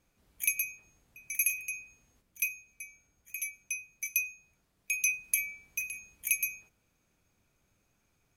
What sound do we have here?
Two small, 20mm diameter reindeer bells mixed into single file. Recorded with Zoom H1
Bell, reindeer, small-bell